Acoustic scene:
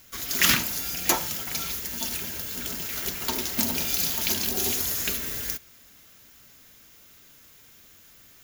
kitchen